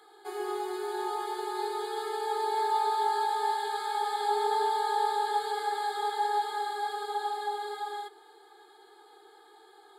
More blurred atmospheric sounds from a female vocal sample.